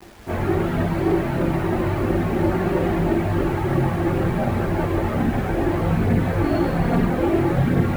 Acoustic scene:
elevator